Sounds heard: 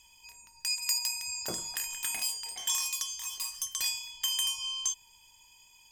chime, bell